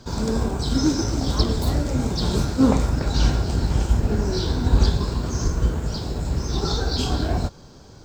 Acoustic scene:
residential area